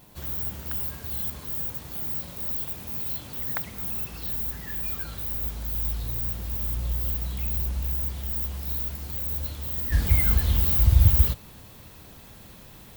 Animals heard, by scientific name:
Tettigettula pygmea